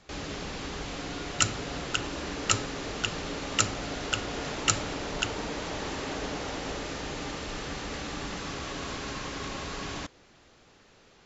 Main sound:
valve